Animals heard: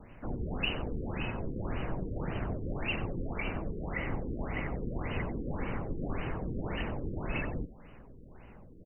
Common Bulbul